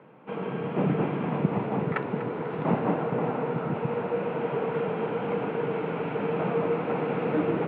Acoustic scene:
subway